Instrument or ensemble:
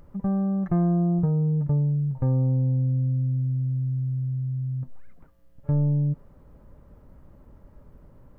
electric guitar